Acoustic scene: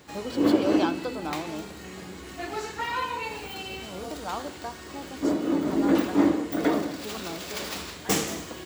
restaurant